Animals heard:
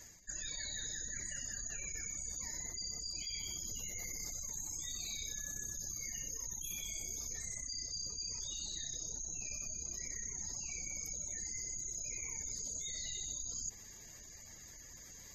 Buff-throated Woodcreeper, Cinereous Tinamou, Hauxwell's Thrush, Piratic Flycatcher, Spix's Guan